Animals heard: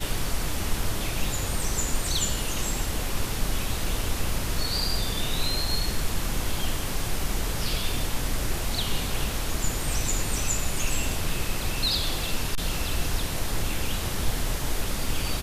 Black-throated Green Warbler, Blackburnian Warbler, Blue-headed Vireo, Eastern Wood pewee, Ovenbird, Red Squirrel, Red-eyed Vireo